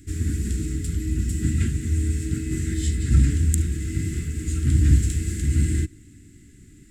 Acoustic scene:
subway